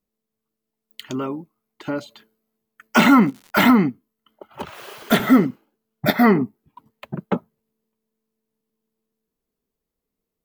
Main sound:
cough